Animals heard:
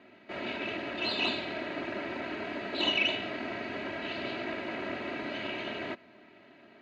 Red-eyed Vireo